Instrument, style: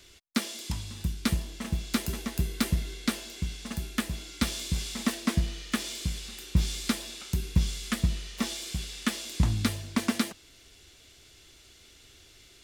drum kit, rock